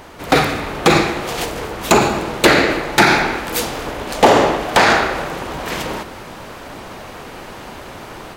bangs in a construction (or rather destruction) site / golpetazos de machota en una obra - esto es una traducción libre y lo demás son cuentos